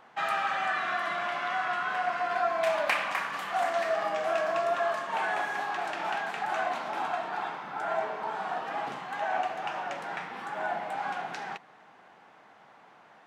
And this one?
in the heat of night (air conditioners noise can be heard) people cheer the victory of the 2008 European Football Cup by Spain, on June 29th.
clapping, football, voice